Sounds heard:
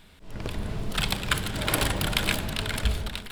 computer keyboard, typing, domestic sounds and home sounds